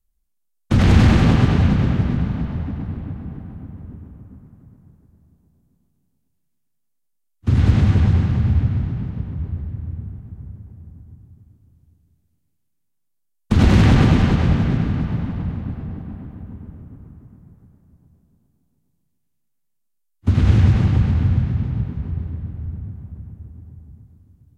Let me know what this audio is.
Ominous Thumps Amplified
Boomy sound with lots of reverb, some delay, and slight panning.
boom, echo, ominous, reverb, thump